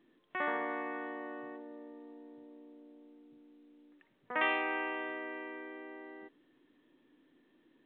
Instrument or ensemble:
electric guitar